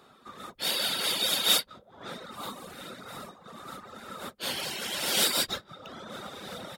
Mouth Breating
Mouth breathing, close miked in studio.
breating, close, exciting, Mouth, studio